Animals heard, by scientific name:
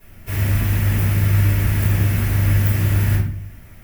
Ancistrura nigrovittata